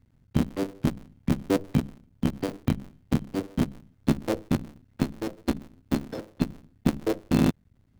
Zulu 65 G BUBBLE 01
Reggae rasta Roots
Reggae, Roots, rasta